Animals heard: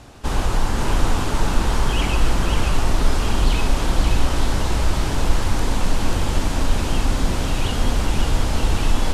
Hairy Woodpecker, Red-eyed Vireo